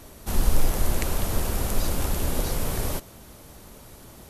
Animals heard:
Hawaii Amakihi